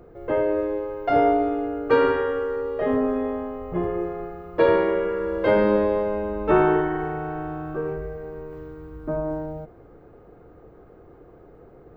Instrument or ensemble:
solo piano